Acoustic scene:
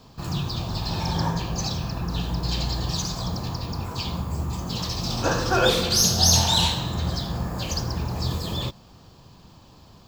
residential area